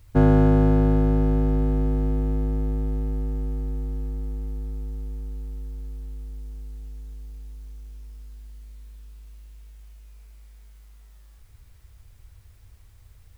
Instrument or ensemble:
fm piano